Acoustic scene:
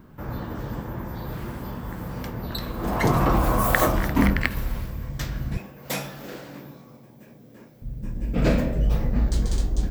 elevator